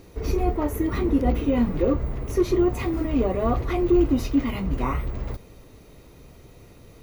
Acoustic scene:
bus